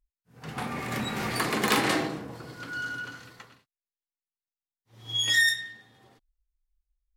Elevator Doors 2
Old elevators doesn't just make metallic creaks or squeaks for annoyance, but to proudly reveal how long it still kept going. Annoying as it sounds (pun intended), they still work in service!
(Recorded using a Zoom H1 recorder, mixed in Cakewalk by Bandlab)
Close, Door, Elevator, Metal, Open